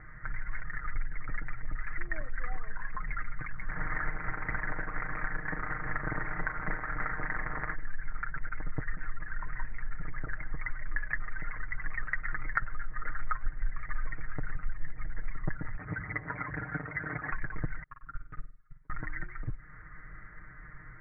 mayfield water flowing01
Underwater recording made with a hydrophone in a creek at Mayfield Park in Austin, TX
bubbly, gurgle, underwater, bubbles